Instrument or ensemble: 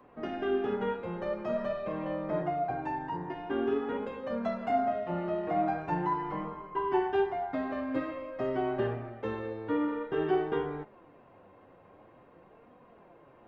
solo piano